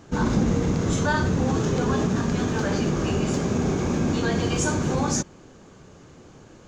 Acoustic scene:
subway